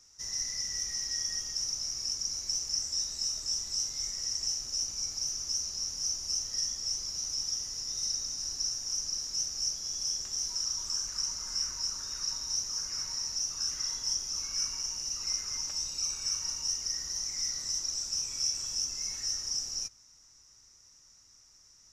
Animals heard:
Black-faced Antthrush, Hauxwell's Thrush, Long-billed Woodcreeper, Piratic Flycatcher, Thrush-like Wren